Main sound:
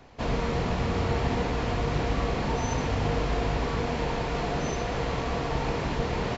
fan